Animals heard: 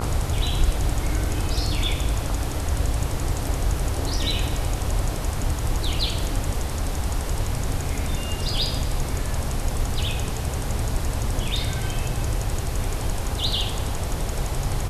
Red-eyed Vireo